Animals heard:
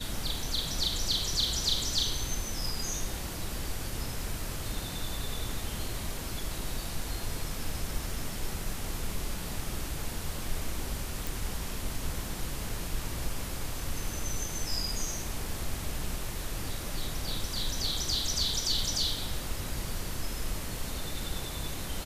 Black-and-white Warbler, Black-throated Green Warbler, Ovenbird, Winter Wren